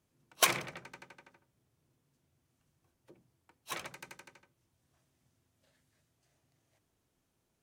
FX Sproing 01
Wood snapping back into position; a kind of cartoonish SPROING!